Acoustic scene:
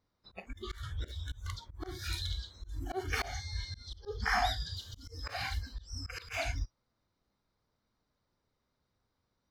park